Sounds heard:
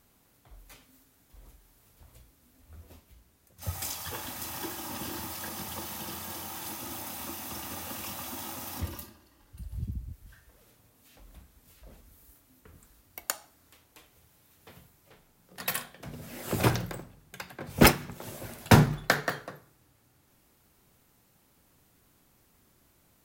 footsteps, light switch, running water, wardrobe drawer open close